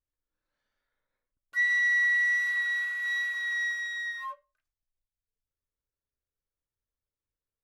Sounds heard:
wind instrument and woodwind instrument, musical instrument, music